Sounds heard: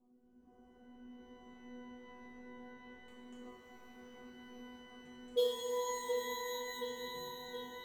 alarm, car, motor vehicle (road), vehicle